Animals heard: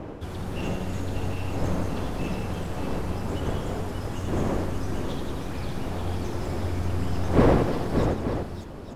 Great Kiskadee